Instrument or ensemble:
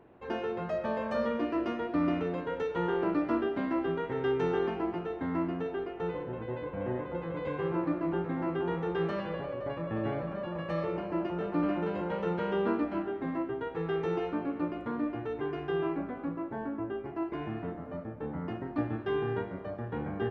solo piano